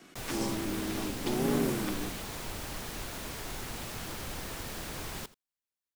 Alien Scientist 14
A strange and insect-like alien voice sound to be used in futuristic and sci-fi games. Useful for a robotic alien scientist, who are making you run all kinds of errands across the galaxy - only to build some strange kind of digestion device, or maybe a translator.
futuristic, games, videogames, gaming, Alien, Scientist, gamedev, sfx, indiegamedev, Vocal, Voice, Voices, gamedeveloping, Speak, Talk, videogame, game, indiedev, arcade, Sci-fi